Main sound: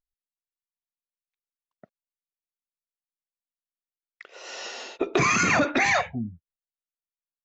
cough